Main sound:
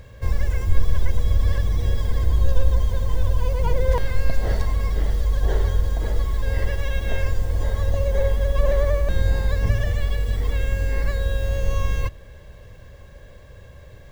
mosquito